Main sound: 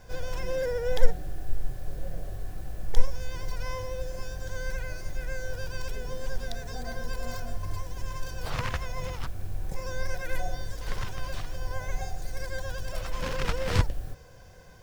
mosquito